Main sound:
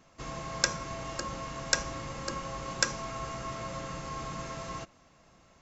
valve